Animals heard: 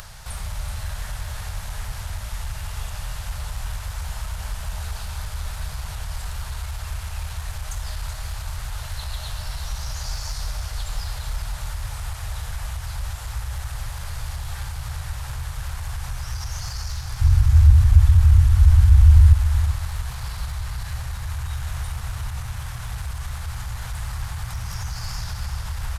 American Goldfinch, Chestnut-sided Warbler